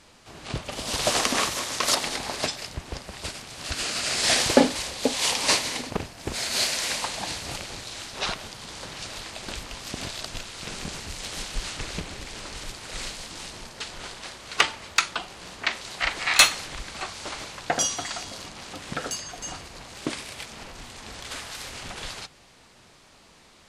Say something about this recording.
Taking out the trash with the DS-40 recording.
field-recording, garbage, trash